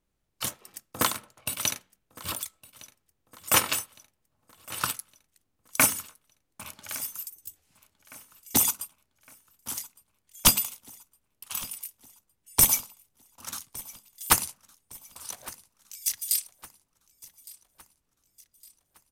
metal keys
A bunch of keys, with some big iron ones included, being grabbed and thrown on a counter. First plain counter and then with a newspaper in between.